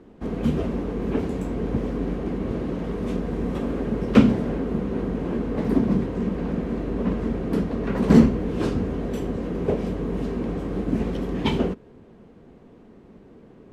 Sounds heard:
footsteps, keychain, window open close